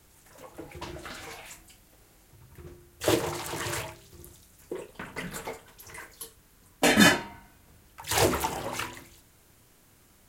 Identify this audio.
Vettä kauhotaan peltiseen pesuvatiin. Astioita tiskataan, pestään, ja siirretään toiseen vatiin tai pöydälle.
Paikka/Place: Suomi / Finland / Rautjärvi, Kiilinniemi
Aika/Date: 26.10.1989